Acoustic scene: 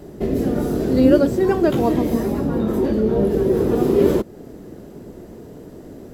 crowded indoor